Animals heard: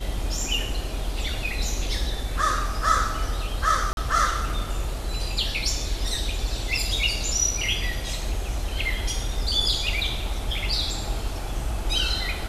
American Crow, Gray Catbird